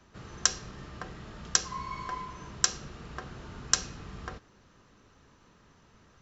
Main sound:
valve